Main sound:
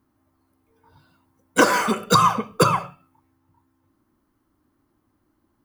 cough